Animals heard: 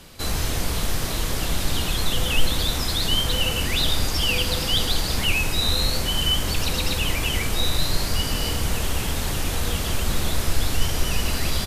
Black-throated Green Warbler, Dark-eyed Junco, Ovenbird, Purple Finch